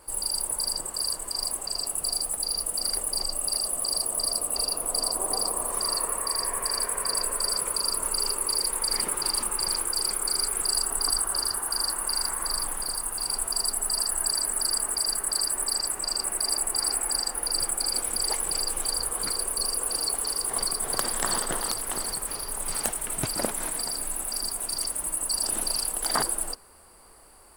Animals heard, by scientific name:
Gryllus bimaculatus